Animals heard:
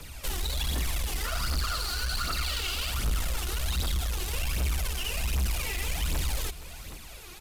American Crow, American Robin, Blue-headed Vireo, Pine Warbler, Red-winged Blackbird